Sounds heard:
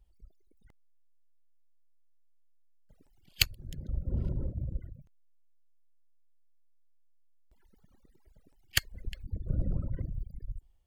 fire